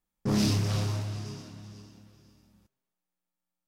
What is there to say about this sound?
Player Spawned
sound effect of a player spawning into the game
game, player, sfx, spawn